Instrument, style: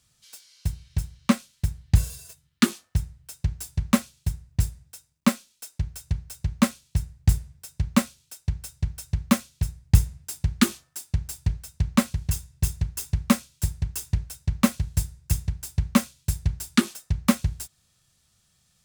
drum kit, rock